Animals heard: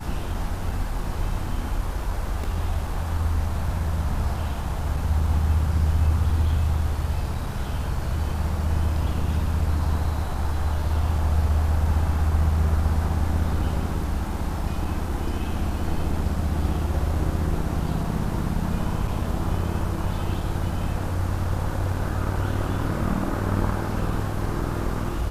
Red-breasted Nuthatch, Red-eyed Vireo